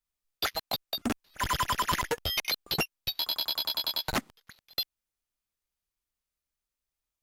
mid cymbaly 1
This is a short sample of some random blatherings from my bent Ti Math & Spell. The title is my best effort at describing the sound.
random, circuit, bent, phoneme, spell, analog